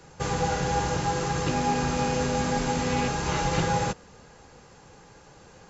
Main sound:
slide rail